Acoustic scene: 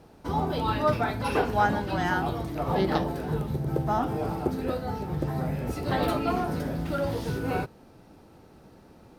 crowded indoor